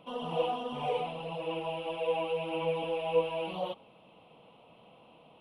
This is a short vocal clip I created using MuseScore. It isn't much of a song really, but might make for a good ambience. Minimal processing with Audacity consisting of reverb and noise cut, but it needs a "masters" touch.
ambience, ambient, atmosphere, dramatic, music, synth, tense, vocal, vocals